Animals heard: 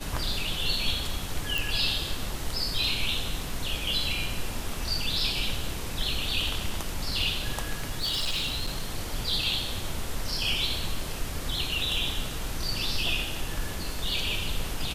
Blue Jay, Red-eyed Vireo